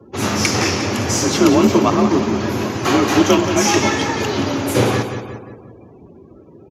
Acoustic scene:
restaurant